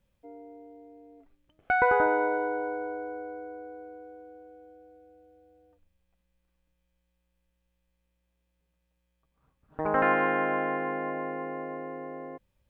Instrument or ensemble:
electric guitar